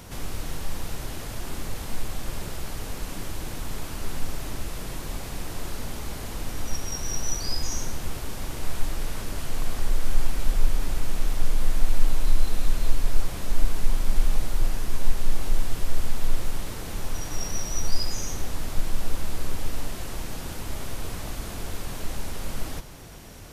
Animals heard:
Black-throated Green Warbler, Yellow-rumped Warbler